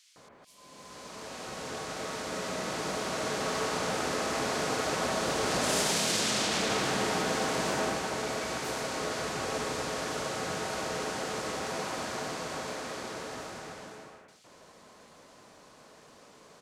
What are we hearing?
steel factory002
Unprocessed stereo recording in a steel factory.
industrial, noise